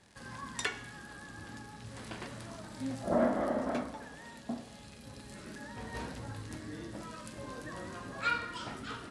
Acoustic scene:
restaurant